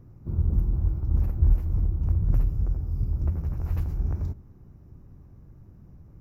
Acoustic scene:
car